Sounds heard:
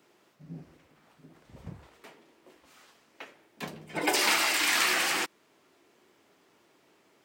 footsteps, toilet flushing